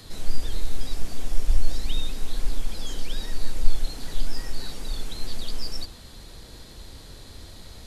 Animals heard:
Eurasian Skylark, Hawaii Amakihi